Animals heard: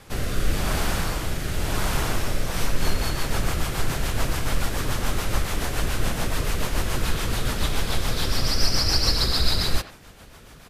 Black-throated Green Warbler, Dark-eyed Junco, Ovenbird, Pine Warbler